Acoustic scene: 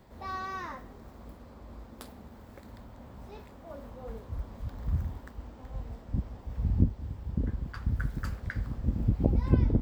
residential area